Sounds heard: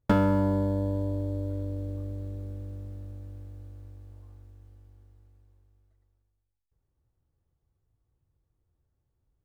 acoustic guitar, guitar, plucked string instrument, musical instrument, music